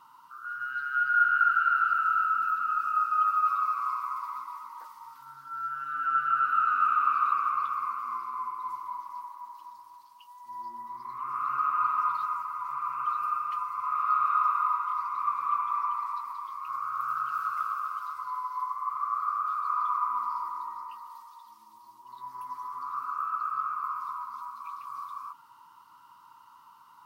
Barbecue Out Back
A friendly barbecue becomes an historic occasion. Thanks Eneasz for the sound of wet meat:
And Celticvalkyria for the sound of boots walking!:
grill, alien, sci-fi